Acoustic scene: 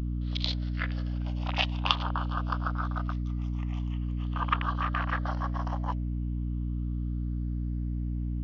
restroom